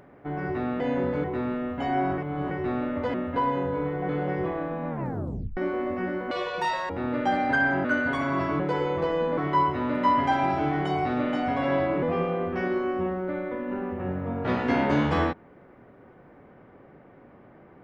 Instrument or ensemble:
solo piano